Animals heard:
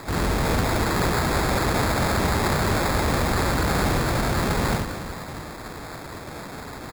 Red Squirrel